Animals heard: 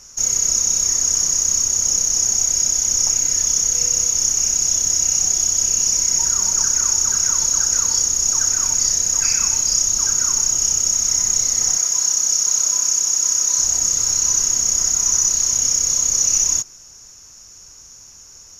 Black-faced Antthrush, Buff-breasted Wren, Gray-fronted Dove, Great Antshrike, Thrush-like Wren, unidentified bird